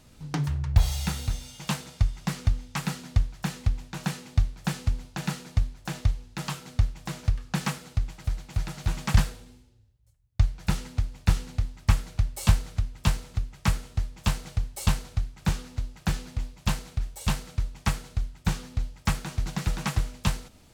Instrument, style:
drum kit, rock